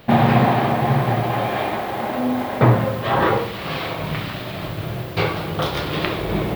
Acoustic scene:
elevator